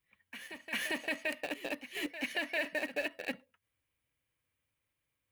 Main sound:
laughter